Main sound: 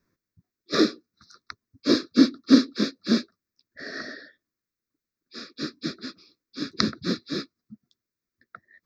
sniff